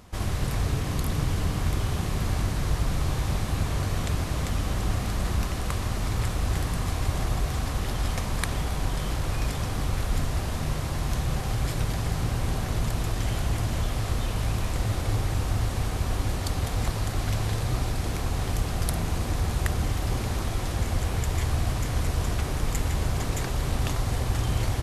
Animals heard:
unidentified bird